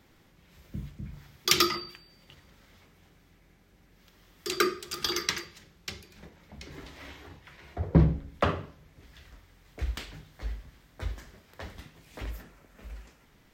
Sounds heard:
footsteps, wardrobe drawer open close